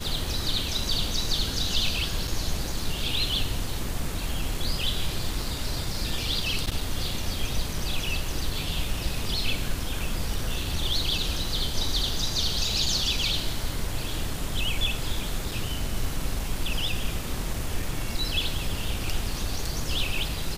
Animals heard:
Chestnut-sided Warbler, Ovenbird, Red-eyed Vireo